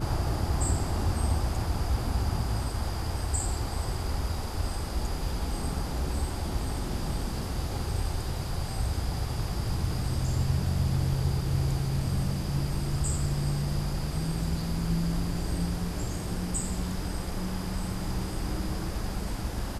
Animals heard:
unidentified bird